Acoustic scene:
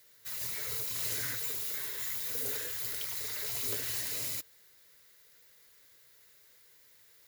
kitchen